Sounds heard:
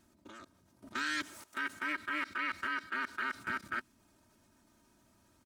bird, wild animals, animal